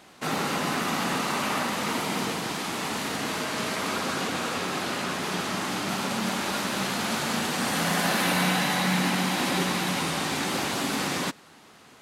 rainy city traffic
Rainy day recording of a busy street in Manhattan -- November, morning rush hour. Created using an iPhone App.